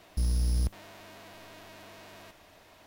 Electronic hum/buzz noises from the Mute Synth 2.
Mute-Synth-2, hum, electronic, buzz, noise, beep, Mute-Synth-II, analogue